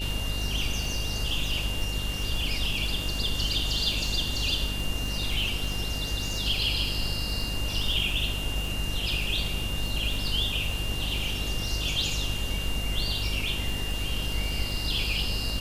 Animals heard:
Chestnut-sided Warbler, Ovenbird, Pine Warbler, Red-eyed Vireo, Rose-breasted Grosbeak